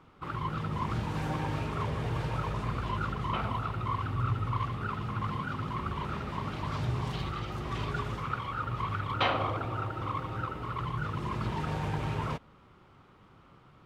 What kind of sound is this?
Petroleum extraction mechanical pump
petroleum, pump, mechanical